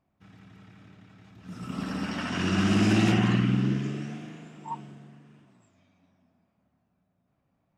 Truck-Diesel 07Dodge Launch
diesel, launch, truck